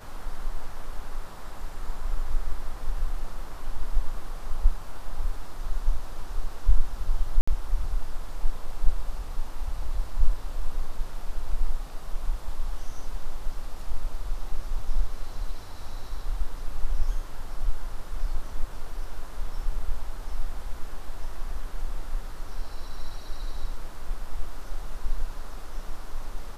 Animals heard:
Pine Warbler, Red Squirrel